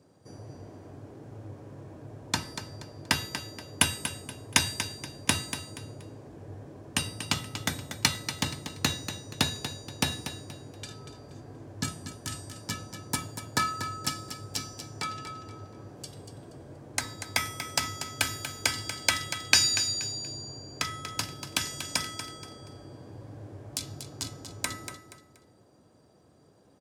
Hammering on anvils and metal pieces, some metal pieces were resonating as well. Recorded using the Røde ntg3 mic and onboard mics of the Roland r26 recorder.